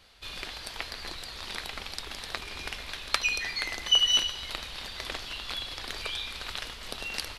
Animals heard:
Iiwi